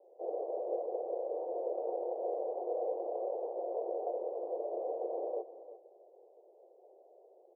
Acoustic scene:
park